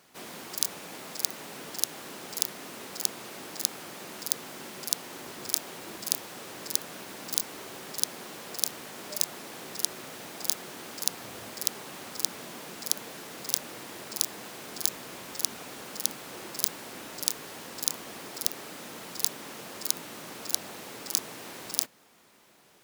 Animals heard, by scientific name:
Ctenodecticus major